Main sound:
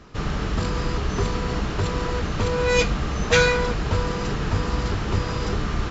slide rail